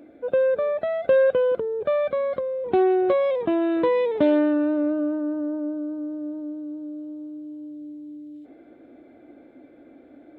jazz guitar unprocessed fender deluxe amp and dynamic microphone
guitar, jazz